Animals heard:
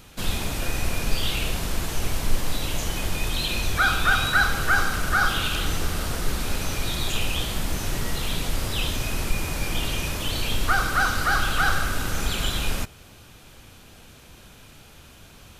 American Crow, Cedar Waxwing, Eastern Wood pewee, Red-eyed Vireo, Tufted Titmouse